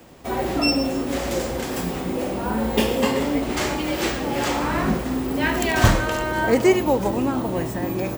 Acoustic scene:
cafe